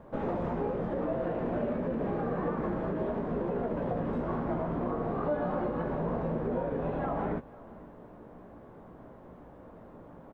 Weimar Theaterplatz
ambience, city, field-recording, people, public-place, skateboards